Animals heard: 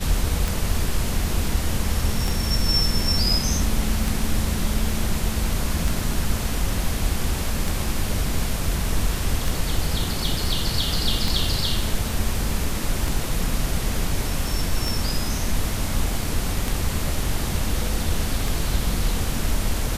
Black-throated Green Warbler, Ovenbird